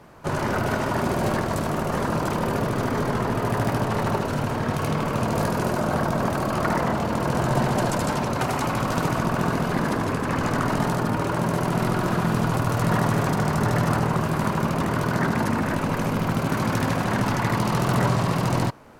Grasmaaier Desteldonkdorp
Someone mowing their front lawn with an old gas driven lawnmower.
This recording was made with a Sanken CS3-e shotgun mic on a Roland R-26 in the afternoon of 14th of July 2014 in Desteldonk (Ghent). Editing was done in Reaper. No compression has been applied.